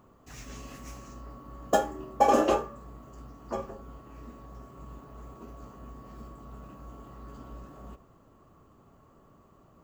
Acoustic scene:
kitchen